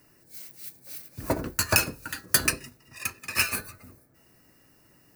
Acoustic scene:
kitchen